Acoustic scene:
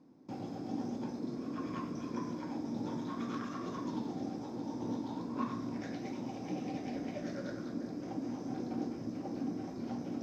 restroom